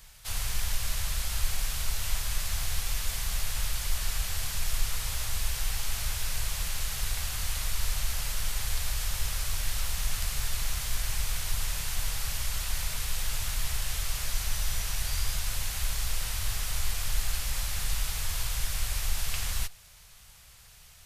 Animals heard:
Black-throated Green Warbler